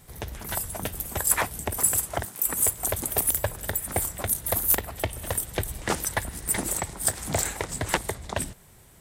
Crazy Run
This is a sequence I created for my podcast. It is a male running through a crazy maze. Sounds used are breathing, running, chains, whistle, explosion, fall and a spat. I have a version with train noise in the background.
running, crazy-run, human-male-running, fast-running